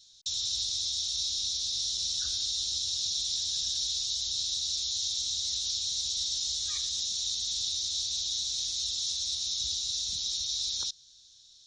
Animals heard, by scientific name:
Psaltoda plaga